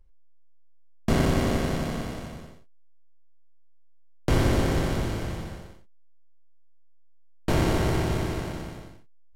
I Couldn't Find A Sound That Sounded Like A Camera Glitch In A Fnaf Game, So I Decided To Make One Myself